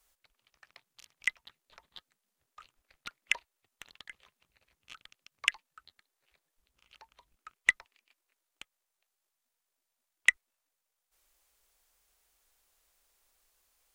Recording of a cactus being plucked and stroked by its owner. Sounds like clicks as each spine is plucked. The cactus belongs to Greg Jenkins who has been playing it for some years. It has two piezo contact mics glued to it, which were recorded to left and right channels. The file has been normalized and I edited out a few silent passages. Recorded with a Tascam US-224 into AudioMulch.
cactus, click, contact-mic, purist